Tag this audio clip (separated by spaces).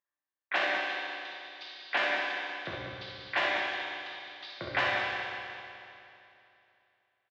85-bpm beat beats bpm chill chill-drum Drum drum-line drum-loop drums for-producer hiphop lo-fi lofi lofi-drum lofi-drum-loop lofi-hiphop lofi-loop loop loops mellow music rap-beat sample-pack